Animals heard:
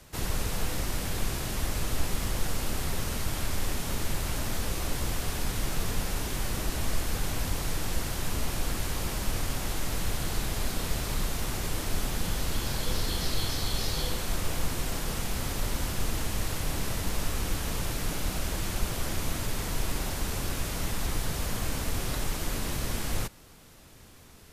Ovenbird